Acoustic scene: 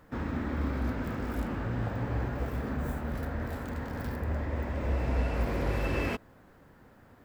residential area